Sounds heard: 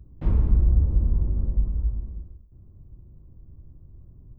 boom, explosion